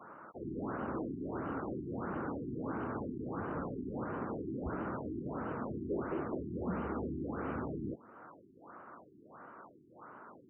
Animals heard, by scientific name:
Ornebius kanetataki